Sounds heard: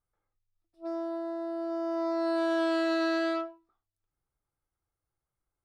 wind instrument and woodwind instrument, musical instrument, music